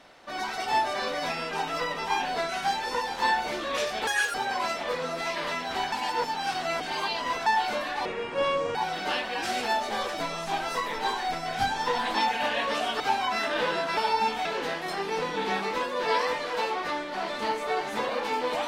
IRISH PUB the cobblestone
recording of ambience in Dublin pub the cobblestone, with traditional irish music
music, pub, tradition